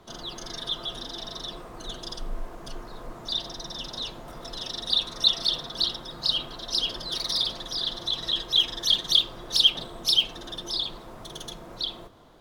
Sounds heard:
bird vocalization and bird call and bird song, bird, wild animals, animal